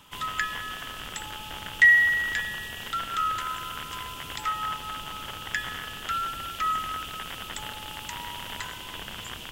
Inspired by a strange Japanese number station I heard around 2012. It gets even creepier if you lower the pitch.